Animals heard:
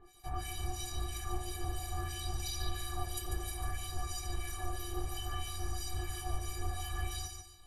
Red-eyed Vireo